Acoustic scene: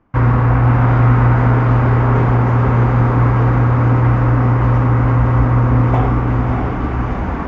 cafe